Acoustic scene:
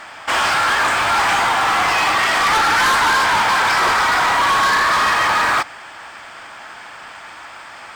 residential area